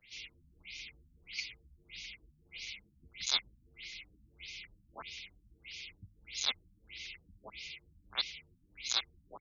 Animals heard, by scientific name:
Tessellana tessellata